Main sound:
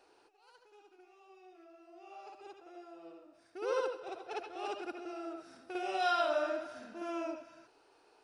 laughter